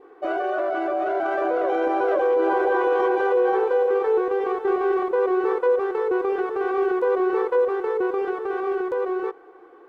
portamento-MIX
Synth sound created in ICHI. 124 bpm
These loops were created for a track which was a collab with AlienXXX for the Thalamus Lab 'Open collaboration for the creation of an album'
This sample was created by AlienXXX who used audacity to tranform the original samples into this beautiful mix.